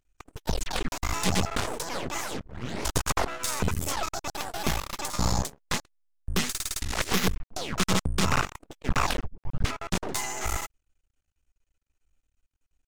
weird sounds with my voice.